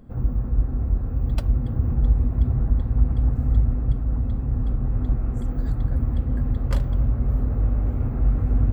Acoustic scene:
car